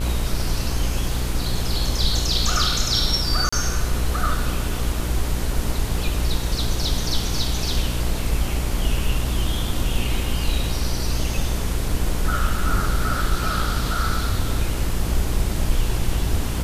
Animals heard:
American Crow, Black-throated Blue Warbler, Black-throated Green Warbler, Ovenbird, Scarlet Tanager